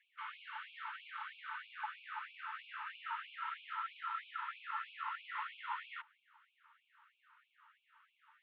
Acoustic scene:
subway